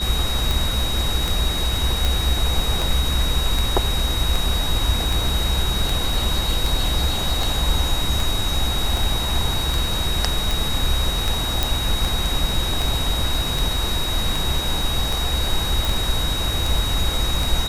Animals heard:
Black-and-white Warbler, Ovenbird